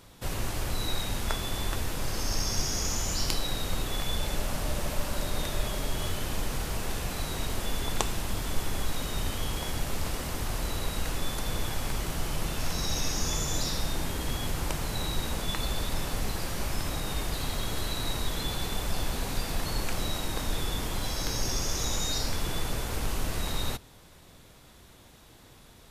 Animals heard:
Black-capped Chickadee, Blue Jay, Northern Parula, Winter Wren